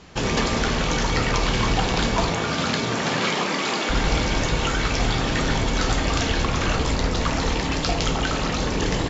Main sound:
pump